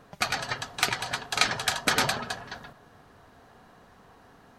Steps On Stairs
I cobbled some sound effects together to get the sound of footsteps on a rickety metal staircase for the third episode of Bloody Bold Irresolute. It can also work for bridges.